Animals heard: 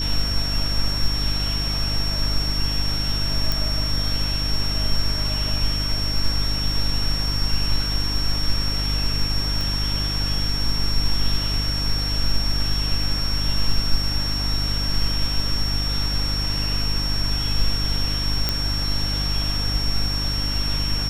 Red-eyed Vireo